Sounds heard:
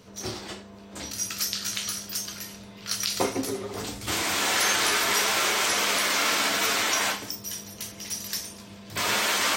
keychain, microwave, running water